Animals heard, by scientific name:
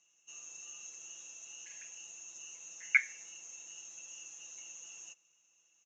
Leptodactylus podicipinus, Pithecopus azureus